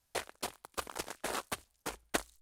footsteps - ice 07
Walking on a pile of ice cubes while wearing mud boots.